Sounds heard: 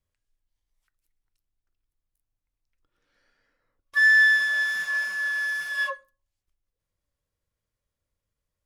wind instrument and woodwind instrument, musical instrument, music